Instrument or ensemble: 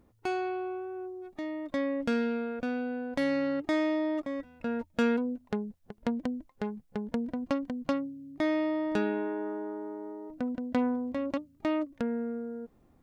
acoustic guitar